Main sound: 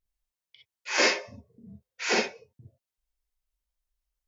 sniff